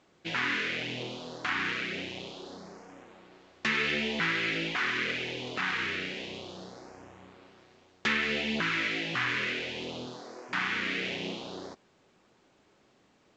biggish saw synth d a b e 198 bpm-03
biggish saw synth d a b e 198 bpm
loop, dance, wave, saw, techno, electro, club, rave, house, bass, synth, electronic, trance